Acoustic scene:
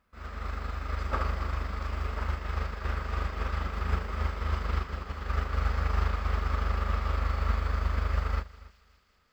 residential area